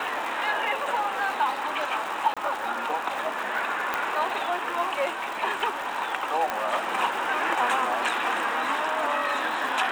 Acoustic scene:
park